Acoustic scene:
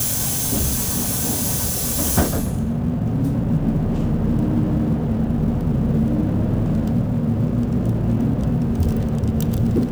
bus